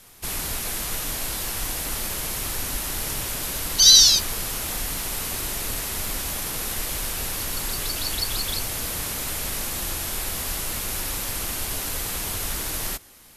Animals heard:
Hawaii Amakihi